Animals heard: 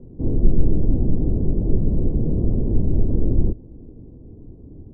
Golden-crowned Kinglet, Mountain Chickadee